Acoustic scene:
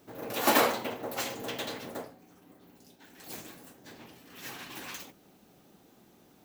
kitchen